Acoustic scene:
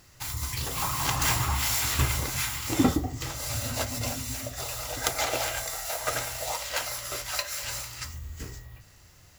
kitchen